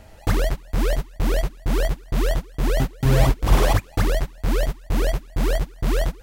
Extremely irritating electro house stabs made with Analog in Ableton
stabs, house, dance